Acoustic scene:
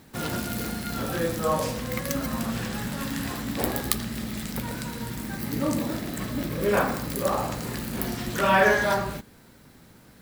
restaurant